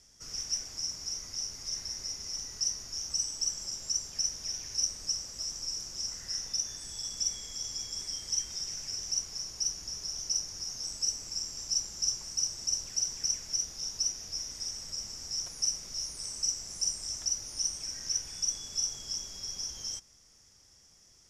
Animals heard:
Amazonian Grosbeak, Black-faced Antthrush, Buff-breasted Wren, unidentified bird